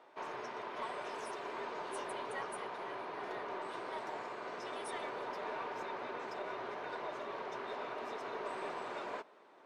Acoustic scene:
car